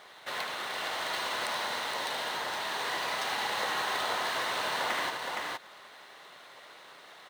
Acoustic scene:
subway station